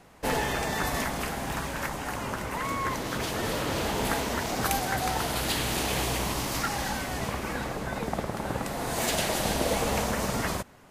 The excitement builds as the Olympics Womens Cyclists pass Newark Lane, Ripley, Surrey on 29th July 2012 preceded by Police motorcyclists getting the crowd going and Olympics vehicles.